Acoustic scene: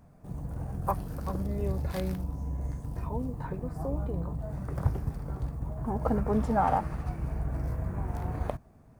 car